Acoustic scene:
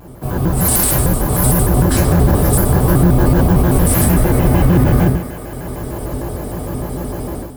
elevator